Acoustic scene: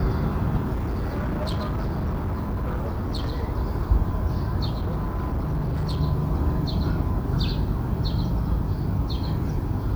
park